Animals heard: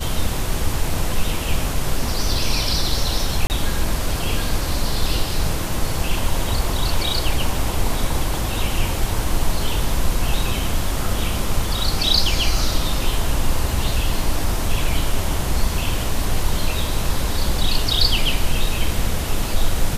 Chestnut-sided Warbler, Mourning Warbler, Red-eyed Vireo